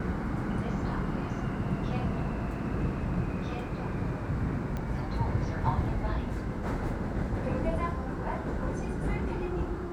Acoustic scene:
subway